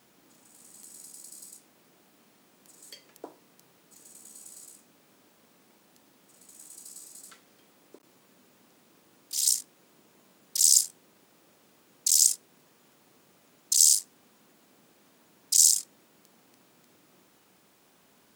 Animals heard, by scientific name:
Chorthippus brunneus